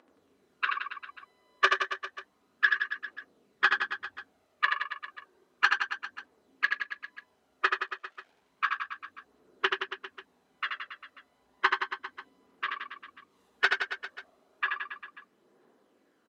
Clock in Room
Indoor, Room, Clock, Ambiance, Movie, Field, Field-recording, Noise, House